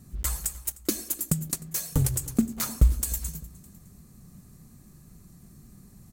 70 bpm drum loop made with Hydrogen